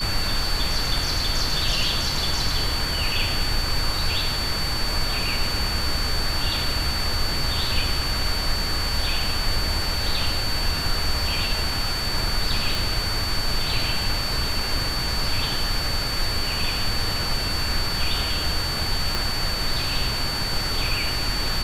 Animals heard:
Ovenbird, Red-eyed Vireo